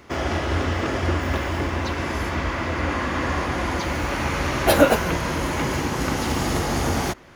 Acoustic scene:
street